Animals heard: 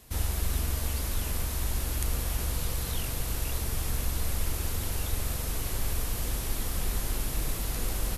Eurasian Skylark